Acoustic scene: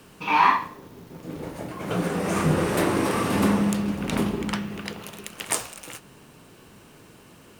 elevator